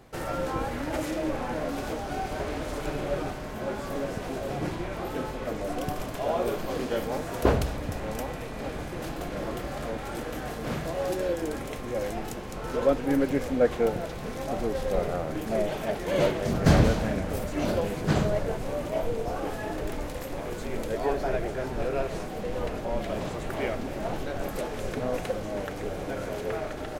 We take a walk through Limerick's Milk Market. People sell and buy. We hear a lovely lady busking from 1.00 to 3.00.
Recorded with Sony PCM-D50.